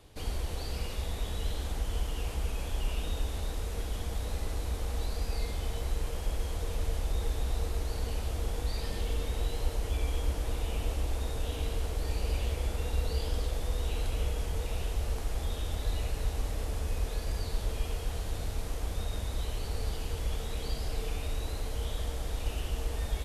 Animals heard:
Eastern Wood-Pewee, unidentified bird